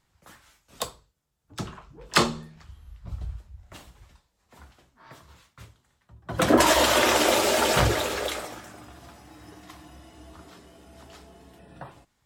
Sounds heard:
door open close, footsteps, light switch, toilet flushing